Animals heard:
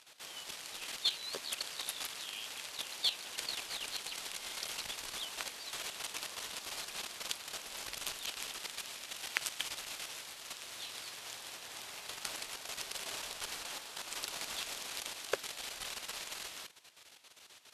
Eurasian Skylark